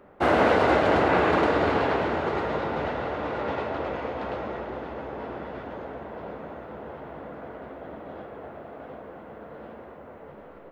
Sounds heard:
train, rail transport, vehicle